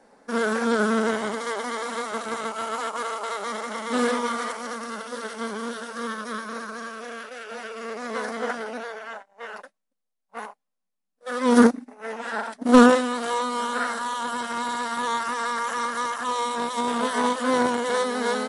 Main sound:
insect buzz